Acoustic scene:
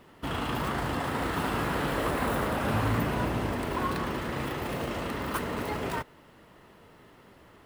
residential area